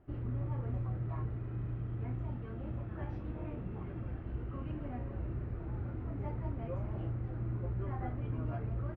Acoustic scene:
subway